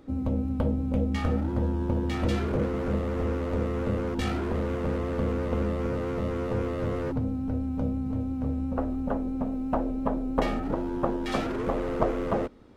I want honor the cherokee tribe with this short sound, which you may also call music.
cherokee, natives, USA